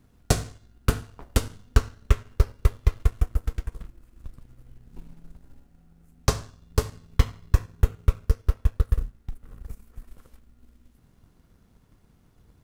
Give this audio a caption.
ball basketball drop
ball bounce basketball drop
drop, basketball, bounce, ball